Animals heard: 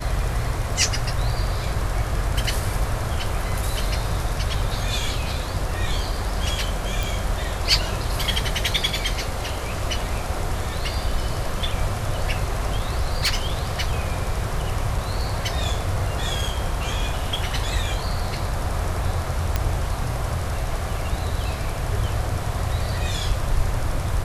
Blue Jay, Eastern Phoebe, Northern Cardinal, Red-winged Blackbird